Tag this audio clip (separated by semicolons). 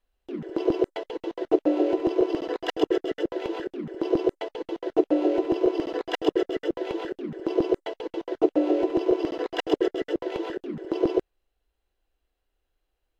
glitch; ambient